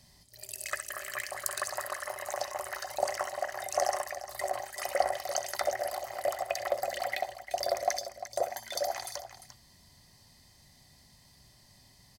Slow Trickle into Container FF347
Liquid trickling into container with liquid, less consistent pouring, louder